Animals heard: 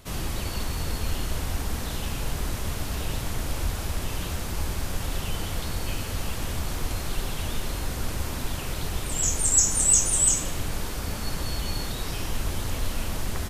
Black-throated Green Warbler, Blackburnian Warbler, Broad-winged Hawk, Red-eyed Vireo